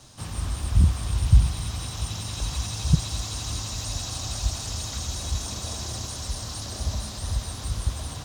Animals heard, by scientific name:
Neotibicen tibicen